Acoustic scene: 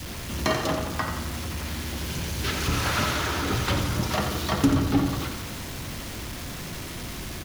kitchen